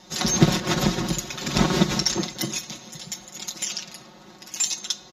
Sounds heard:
footsteps, keychain